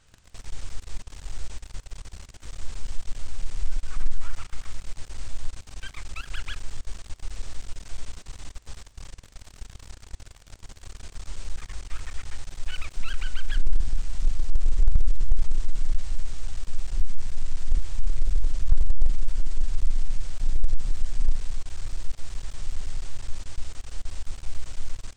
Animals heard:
Band-rumped Storm-Petrel